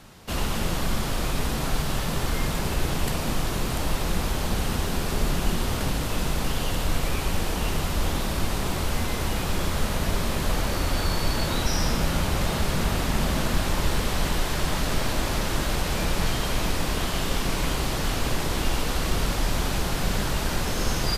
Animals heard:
Black-throated Green Warbler, Scarlet Tanager